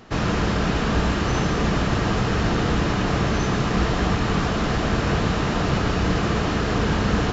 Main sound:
fan